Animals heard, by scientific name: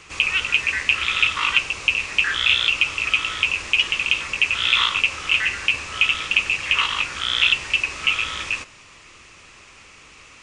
Scinax perereca, Sphaenorhynchus surdus